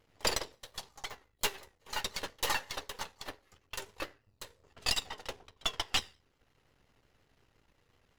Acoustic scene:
kitchen